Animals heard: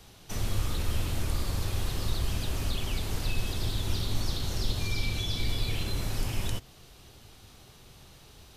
Eastern Wood pewee, Hermit Thrush, Ovenbird, Red-eyed Vireo